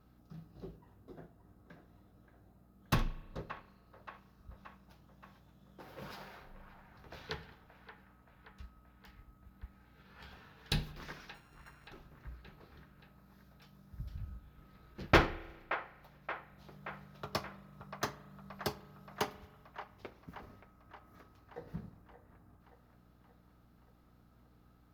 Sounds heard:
door open close, footsteps, light switch, wardrobe drawer open close